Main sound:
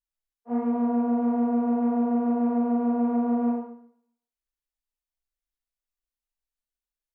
truck